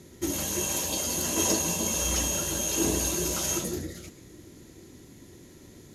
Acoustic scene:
restroom